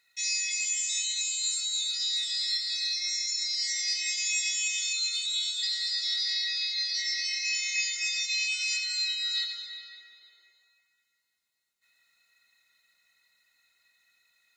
Shimmering Object 3
Third glittery object noise. Generated in Gladiator VST
magic, sparkle, chimes, fairy, ethereal, glitter